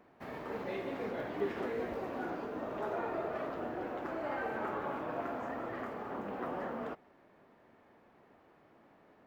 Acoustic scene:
crowded indoor